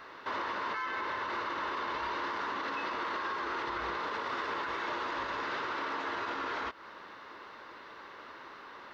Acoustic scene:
street